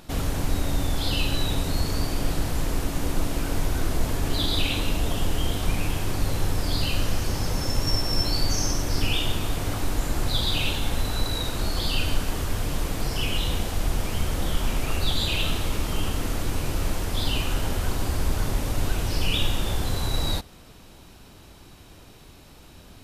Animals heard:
American Robin, Black-throated Blue Warbler, Black-throated Green Warbler, Red-eyed Vireo